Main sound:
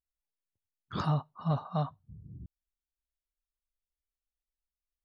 laughter